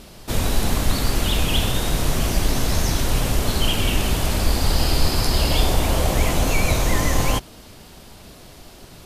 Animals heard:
Black-and-white Warbler, Chestnut-sided Warbler, Eastern Wood pewee, Pine Warbler, Red-eyed Vireo, Rose-breasted Grosbeak